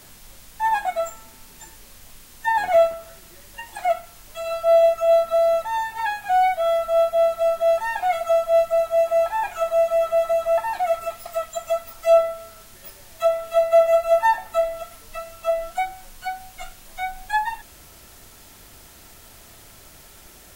Raw recording of violin doodling recorded with the built in crappy microphones on an HP laptop.